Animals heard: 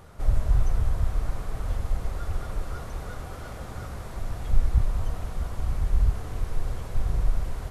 American Crow, Downy Woodpecker